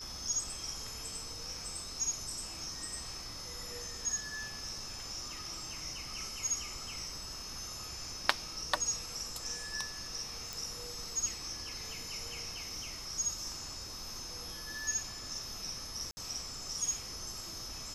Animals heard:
Black-faced Antthrush, Chestnut-winged Foliage-gleaner, Cinereous Tinamou, Gray-fronted Dove, Undulated Tinamou, White-winged Becard, unidentified bird